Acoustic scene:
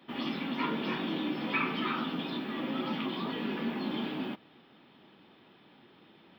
park